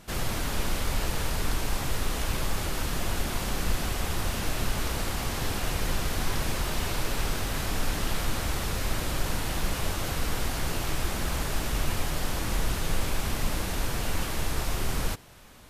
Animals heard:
Red-eyed Vireo